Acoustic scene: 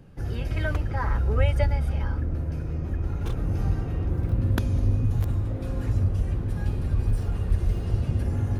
car